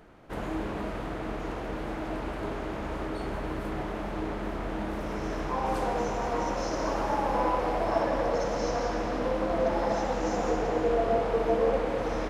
Atmo Sound in Central Station. Frankfurt/M, Germany.